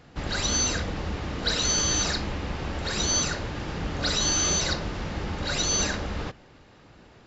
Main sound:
slide rail